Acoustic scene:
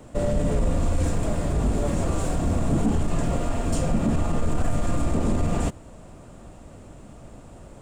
subway